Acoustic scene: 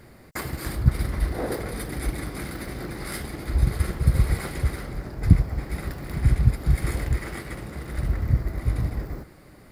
residential area